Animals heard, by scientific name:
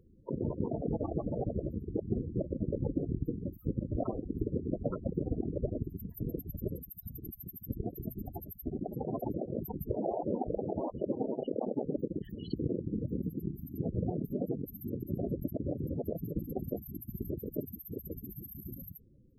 Anabrus simplex